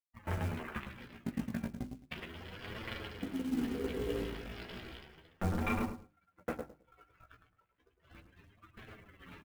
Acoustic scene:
kitchen